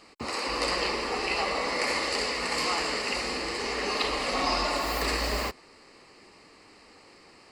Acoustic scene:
subway station